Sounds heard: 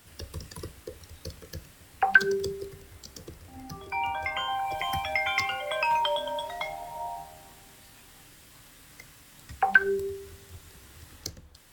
keyboard typing, phone ringing, running water